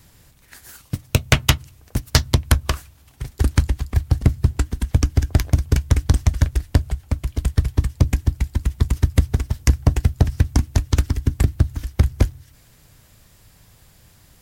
20090405.chest.impacts
beating my chest with hands (gorilla-way), close mono recording. Sennheiser MKH60 + Shure FP24 into Edirol R09 recorder
body, chest, chestbeating, closeness, display, drum, gorilla, impact, male, rumble